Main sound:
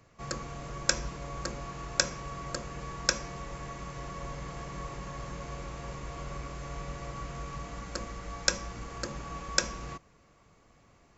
valve